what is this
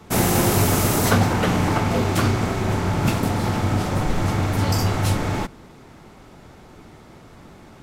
20110704-Axxx-LAT-YAT
A run sound of a forgotten consist number train which running through Kwun Tong Line. The interesting part is, this train has a very clear motor sound while running, rather than others.
Metro-Cammell, motor, motor-sound, MTR